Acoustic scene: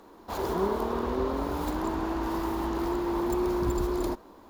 street